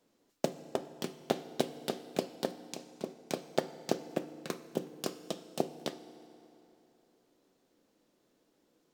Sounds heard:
run